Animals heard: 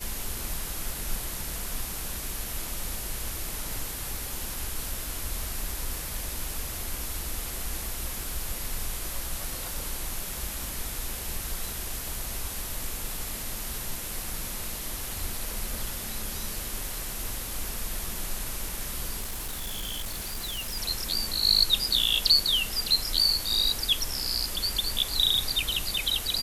Eurasian Skylark, Hawaii Amakihi